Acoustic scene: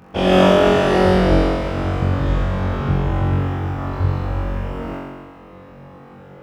residential area